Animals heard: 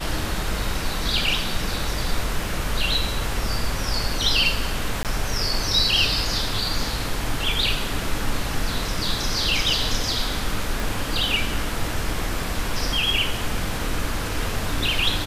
Louisiana Waterthrush, Ovenbird, Red-eyed Vireo